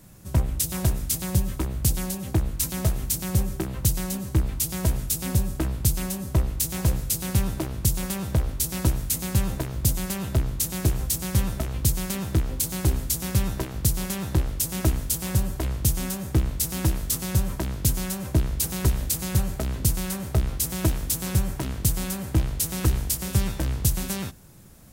Kick and Acid Bass Loop.
Sylenth1 synth.
Drum, Bass, Stab, Kick, House, Electro, Loop, Open, Electric-Dance-Music, Synth, original, Hi-Hats